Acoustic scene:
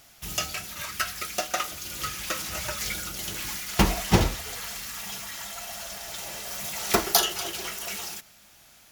kitchen